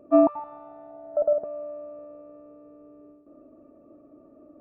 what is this
PPG 009 Noisy Digital Octaver E2
This sample is part of the "PPG
MULTISAMPLE 009 Noisy Digital Octaver" sample pack. It is a digital
sound effect that has some repetitions with a pitch that is one octave
higher. In the sample pack there are 16 samples evenly spread across 5
octaves (C1 till C6). The note in the sample name (C, E or G#) does
indicate the pitch of the sound but the key on my keyboard. The sound
was created on the PPG VSTi. After that normalising and fades where applied within Cubase SX.
digital, experimental, multisample, ppg